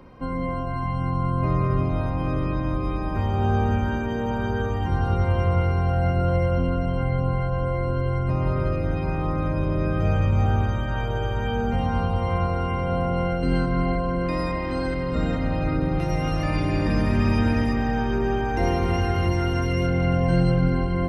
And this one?
Cathedral Organ
Some chords played on an organ. It sounds like your in a cathedral.
God, chords, ambient, holy, organ, cathedral, church